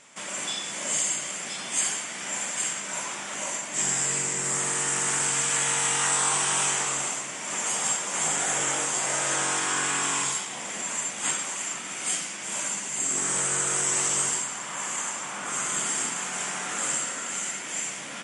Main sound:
power drill